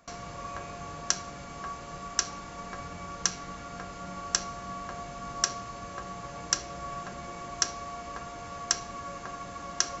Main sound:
valve